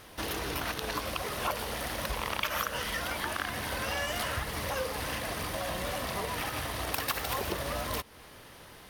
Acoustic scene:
park